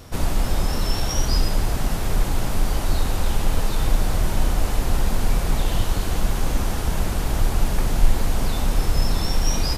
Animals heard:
Black-throated Green Warbler, Red-eyed Vireo